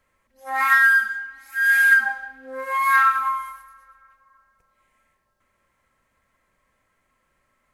Flute Play C - 14
Recording of a Flute improvising with the note C
Acoustic, Instruments, Flute